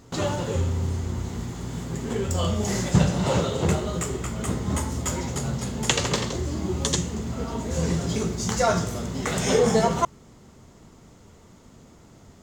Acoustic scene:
cafe